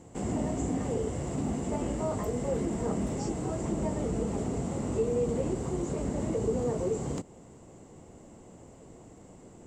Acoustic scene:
subway